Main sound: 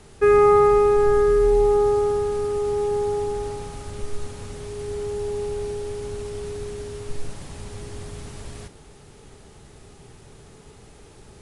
piano